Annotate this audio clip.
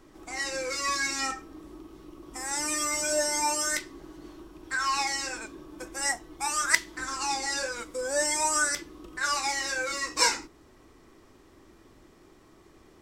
This is a recording of one of those long toys that has something sliding around inside. When you turn the bar over the slider goes down and makes a weird squeaking sound. Mono.